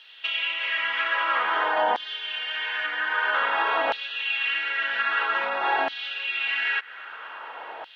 Kazoo synth loop 001 wet 120 bpm
synthetyzer, bpm, kazoo, synth, loop, 120bpm, 120